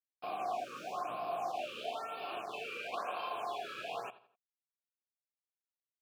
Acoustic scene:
cafe